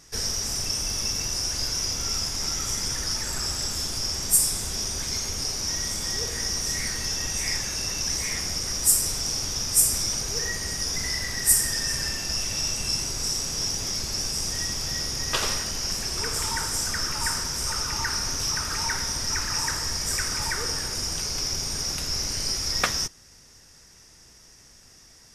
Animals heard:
Amazonian Motmot, Black-faced Antthrush, Collared Trogon, Gray Antbird, Plain-winged Antshrike, Thrush-like Wren, White-bellied Tody-Tyrant